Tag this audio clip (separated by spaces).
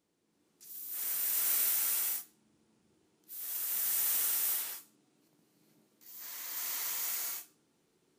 sound air spray